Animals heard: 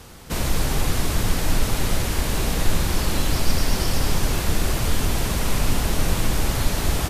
Black-throated Blue Warbler